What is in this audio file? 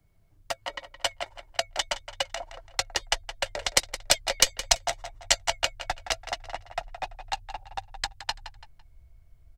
Two coconut shells clacked together to sound like a galloping horse on cobble stone.